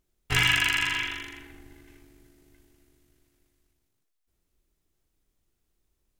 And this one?
catapult for small things
recordings of a grand piano, undergoing abuse with dry ice on the strings
abuse, dry, ice, piano, scratch, screech, torture